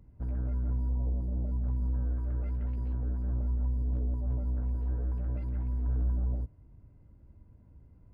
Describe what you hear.
Voyage Into Space- A Bass Drone Synth
Imagine you just landing on an unfamiliar planet, where the local on the planet is just some unpopulated area with a open wide field or jungle. You don't see any one, or anything, but either dust,trees, grass, or a vacant road. While your wondering through this place you also notice that that nightfall is approaching, and you can see the moon and the starts of this planet. This synth patch is just the sound for that, a drone bass synth patch used to create some imaginary audience feel that would lead you or someone to be driven to madness. This patch was made in Massive.
Drone, Ambient, Synth, Bass